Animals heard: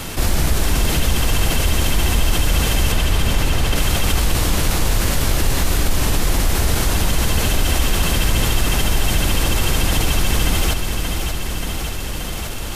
Red-breasted Nuthatch